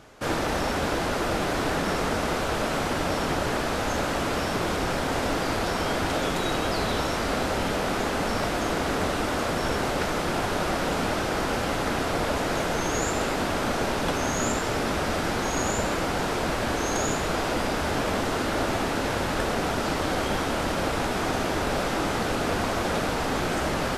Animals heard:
Buff-throated Saltator